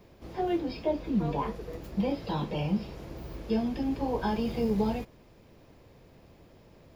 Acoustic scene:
bus